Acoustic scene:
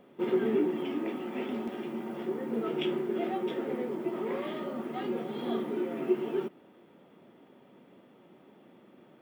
park